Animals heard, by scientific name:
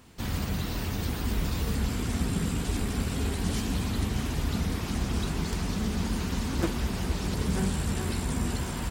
Tettigonia cantans